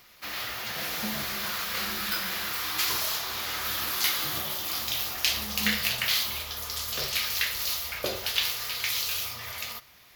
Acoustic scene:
restroom